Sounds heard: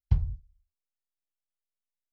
bass drum, drum, percussion, musical instrument, music